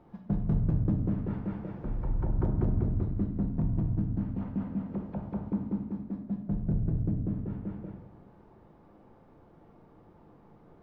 Wax Track: Industrial IDM Score Music
90s, warp records-esque industrial film score, for free use in videos, podcasts, commercials in more.